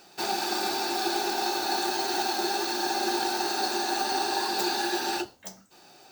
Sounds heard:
running water